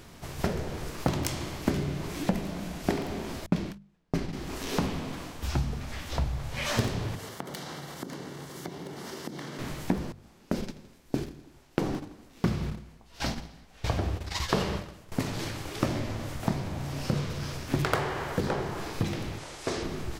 Climbing Stairs in Boots
Walking up stairs in boots, with a recorder in the hands. Movement of clothing can be heard too well.
walk, clothing, seamless, hollow, echoing, rubber, footstep, footsteps, boots, boot, wooden, floor, gapless, loop, walking, movement, medium-speed, wood, squeaking, game-design, squeak, echo